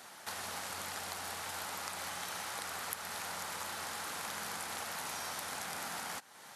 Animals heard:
Gray Catbird